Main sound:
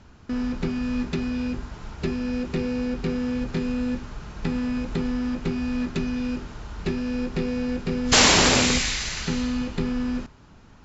slide rail